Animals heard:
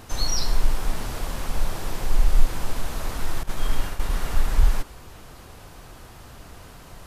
Brown Creeper, Hermit Thrush